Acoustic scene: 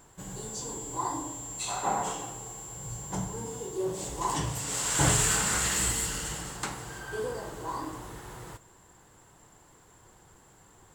elevator